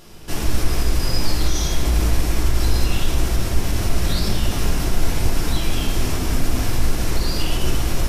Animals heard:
Black-throated Green Warbler, Red-eyed Vireo